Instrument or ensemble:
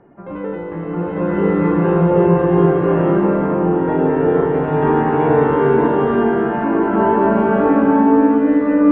solo piano